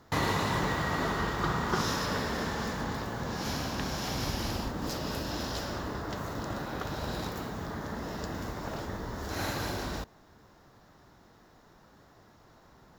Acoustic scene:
street